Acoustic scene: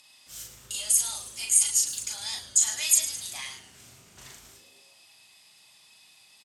car